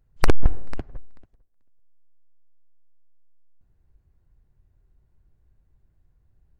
Distant Gunshot 2 (Mono)
A distant gunshot SFX created by heavily, heavily editing me thwacking my microphone, in Audacity.
Distant, Firefight, Gunfire